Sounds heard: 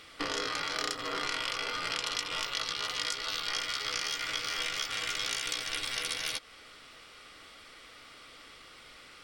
coin (dropping), domestic sounds and home sounds